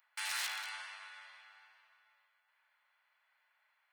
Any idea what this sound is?
UI Wrong button3
game button ui menu click option select switch interface
button, click, game, interface, menu, option, select, switch, ui